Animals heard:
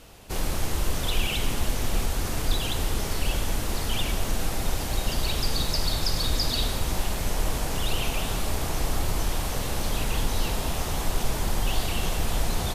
Ovenbird, Red-eyed Vireo